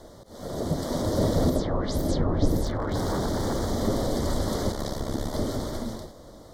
BRUYAS Charlotte Rainy
I recorded the rain falling. Then, I added an opening and closing background to make the sound more aesthetic. From the first second, I added a wahwah effect to give originality to this sound.